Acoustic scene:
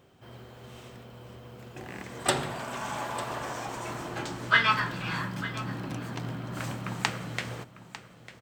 elevator